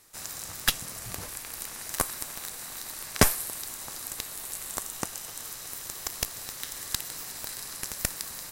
eggs frying 2017
frying eggs in frying pan